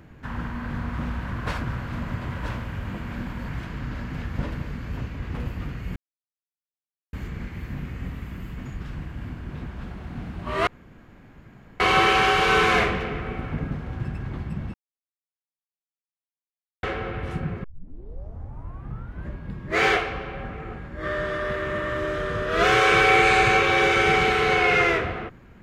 TRNSteam Polson 2 Steam Train Leaving Station TK SASSMKH8020
The Polson #2 steam engine built in 1912 pulls out of the station pulling some passenger cars behind it. The whistle is quite loud and it blows a few times as it crosses a couple of roads as it moves into the distance. Crossing bells and urban traffic can be heard as well as people watching the train.
Microphones: Sennheiser MKH 8020 in SASS
Recorder: Zaxcom Maxx